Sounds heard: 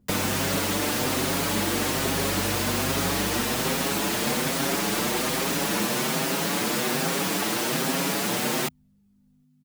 acoustic guitar, guitar, plucked string instrument, musical instrument, music